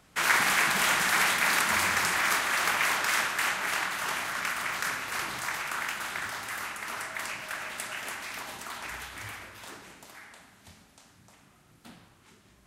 Chruch crowd applause after gospel song in Finnish church. Recorded with church microphones from it's own audio system.
applause, crowd